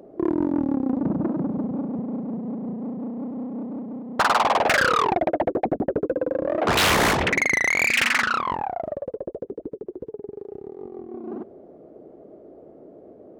Warped Warblard
Someone left the space faucet on, thus anti-gravity droplets.